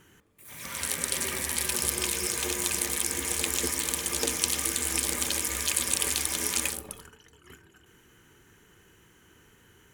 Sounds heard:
sink (filling or washing), water tap and faucet, domestic sounds and home sounds